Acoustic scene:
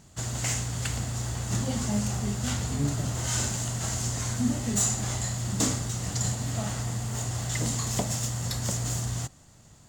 restaurant